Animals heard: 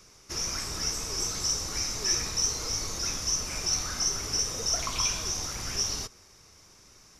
Black-throated Antbird, Horned Screamer, Russet-backed Oropendola